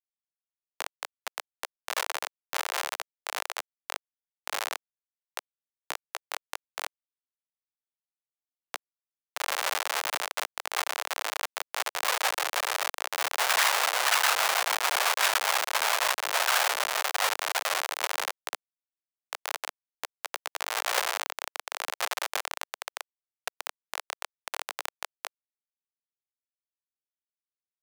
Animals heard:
Hawaii Amakihi